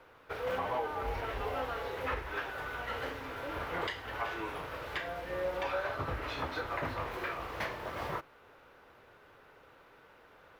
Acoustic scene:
restaurant